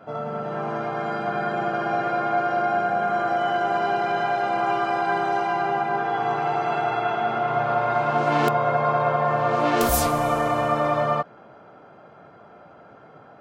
INTRO SDH video background music
I put work by HermanSchmidt and Victorcenusa to chat with each other in this ambient piece having the odd chord accent.
ambient, effect, music, sci-fi, soundscape